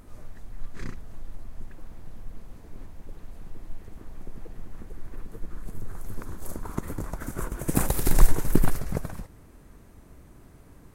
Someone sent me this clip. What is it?
Gallopping ponies / horses. From right to left and vice versa.